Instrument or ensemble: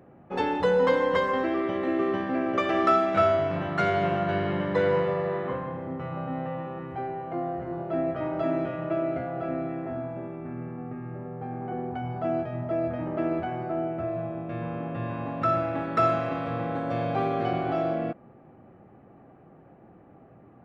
solo piano